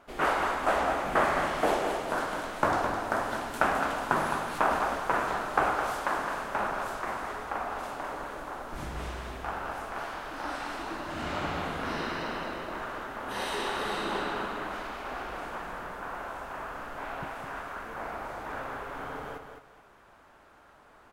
03.11.11: about 14.20. ambience of the one of corridors in the Cultural Center Castle in Poznan. echoizing sound of steps.